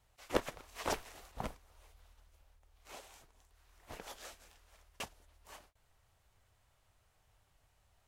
BODY FALL - STAGGER - GET UP
Body stumbles and falls to ground, then staggers and gets up.
body, fall, feet, footsteps, ground, scuff, stagger, stumble, trip